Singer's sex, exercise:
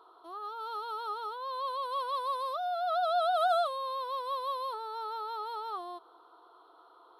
female, arpeggios